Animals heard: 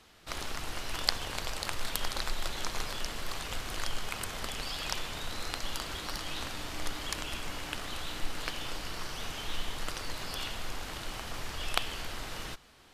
Eastern Wood pewee, Red-eyed Vireo